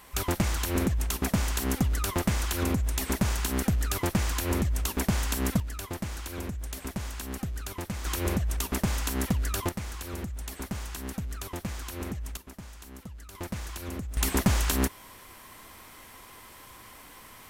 This is a little electronic loop I made on Reason 4 and Sample "Walkerbelm essentials"
128-bpm, electro, hard, loop, melody, pattern, weird